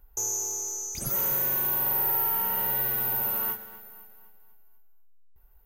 MemoryMoon cyborga
This is part of a soundesign work for the new memorymoon vsti that emulate the legendary Memory Moog synthesizer! Released after 15 moths of development by Gunnar Ekornås, already known for the amazing work on the Arppe2600va and Minimogue as member of Voltkitchen crew.
The pack consist in a small selection of patches from a new bank of presets called "moon mobile bank", that will be available as factory presets in the next update ..so take it just like a little tease.
The sound is digital robotic feedback. Onboard effects, no additional processing.
sci-fi, electric, synthesizer, analog, cyborg, sound-effect, feedback, electronic, fx, hi-tech, synth, soundesign, soundeffect, space